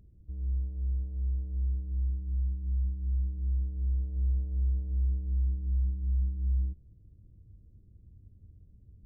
Live Sub bass riser
A basspulse rising and getting louder and heavier. Watch those subs! Cranked the drive gradually.
loud, sub